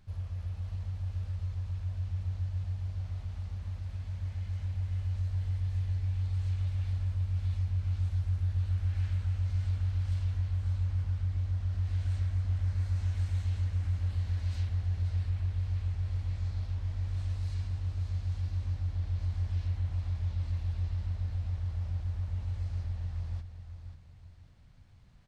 Big boat recording with Tascam DA-P1 and Sennheiser MKH-415T. Recorded on the 2nd of August 2005 in Utrecht.
boat, canal, field-recording, heavy, industrial, river, water